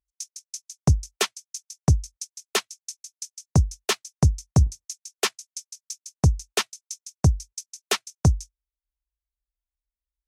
Hip-hop drum loop at 179bpm